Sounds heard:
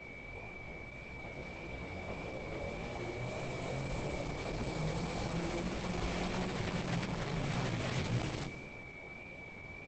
vehicle